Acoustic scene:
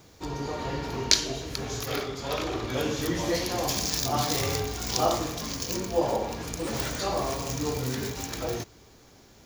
restaurant